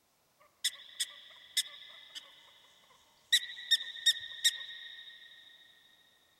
Prairie Dogs from Bad Lands-South Dakota
A field of Prairie Dogs chirping. Recorded in the Bad Lands of South Dakota.
chirps, ground-squirrel, prarie-dogs